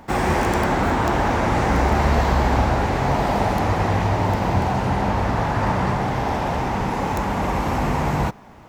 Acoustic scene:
street